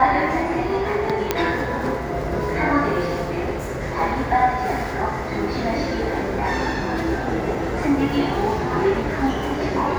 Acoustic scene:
subway station